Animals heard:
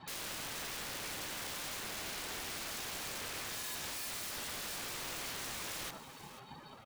Hermit Thrush, Ovenbird, Red-eyed Vireo